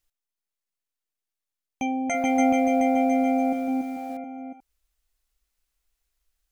Made a sound similar to th massive attack song Special Cases of of 100th window by accident using a old sampler and a sample of a chime.